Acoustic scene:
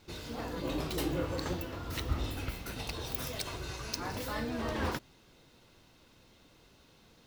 restaurant